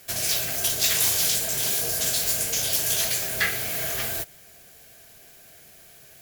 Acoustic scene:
restroom